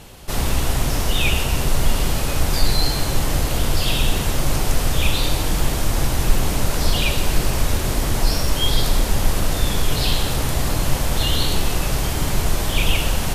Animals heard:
Blue Jay, Broad-winged Hawk, Red-eyed Vireo